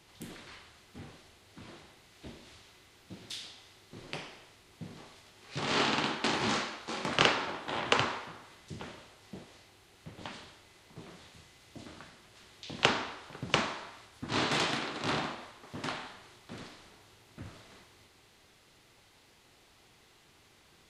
PACING GENTS TOILET
Pacing around a gents toilet with a very creaky floor.
pacing, walking, creaky-floor